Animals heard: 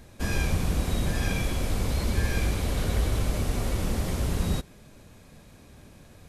Blue Jay